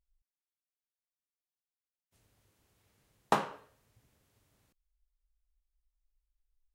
Noise from pub/club/bar